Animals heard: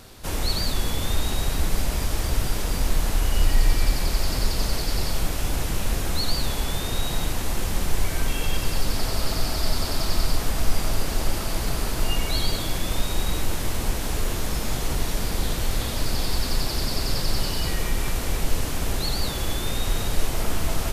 Dark-eyed Junco, Eastern Wood pewee, Ovenbird, Wood Thrush, Yellow-rumped Warbler